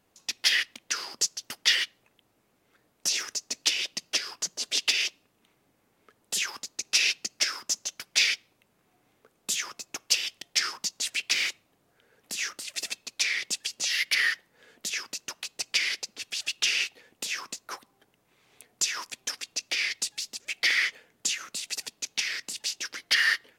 closed-mouth beatboxing. Various scratch sounds and other SFX - all done with my vocals, no processing.
bass, beatbox, beatboxing, chanting, drum, drums, industrial, loop, looping, loops, male, mansvoice, percussion, strange, tribal, vocals, whish, whoosh, wipe